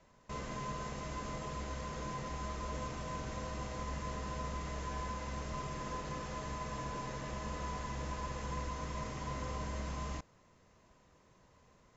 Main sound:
fan